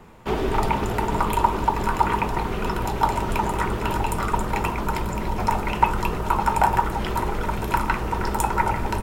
This is the sound of setting a ceramic mug on the metal plate of a Keurig coffee maker, hitting "brew" and letting it do its magic. Recorded with a boom microphone onto a P2 card via a Panasonic HVX200 digital video camera.